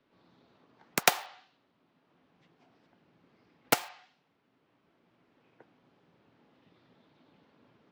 Magnet on refrigerator
A thin refrigerator magnet taken on and off a metal refrigerator door
magnet, door, fridge, refrigerator, thin